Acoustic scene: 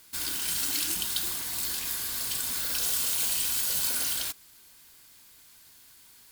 restroom